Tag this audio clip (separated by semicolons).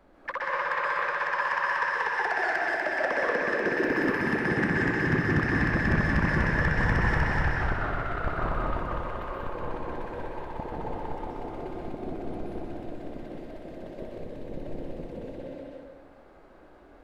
analog; electronic; synth; noise